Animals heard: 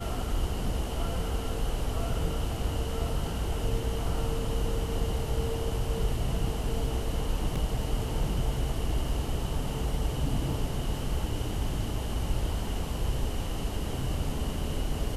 Canada Goose